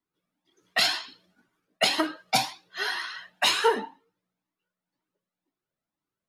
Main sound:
cough